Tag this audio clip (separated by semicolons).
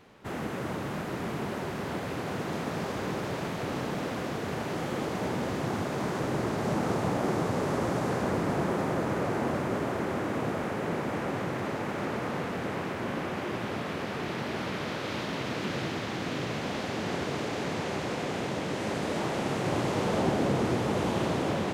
ambient; atmosphere; field-recording; nature; ocean; outside; relaxing; sea; splash; water; waves